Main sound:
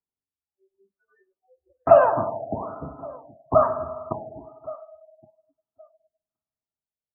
cough